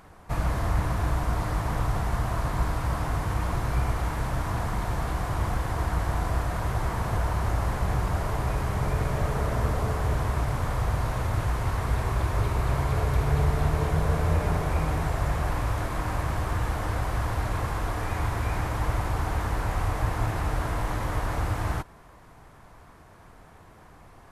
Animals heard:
Tufted Titmouse